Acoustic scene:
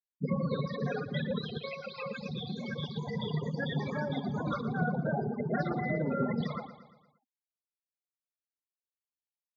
park